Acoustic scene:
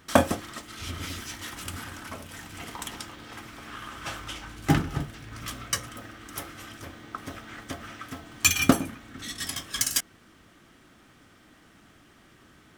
kitchen